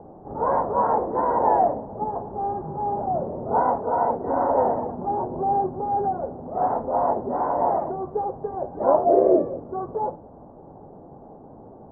Crowd Protest March passing for Black Lives Matter 2020 in Toronto
contact for raw audio
toronto, hands-up-dont-shoot, no-justice-no-peace, black-lives-matter, crowds, protest, march, field-recording, 2020